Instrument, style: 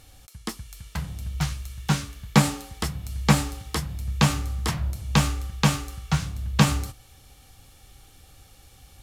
drum kit, punk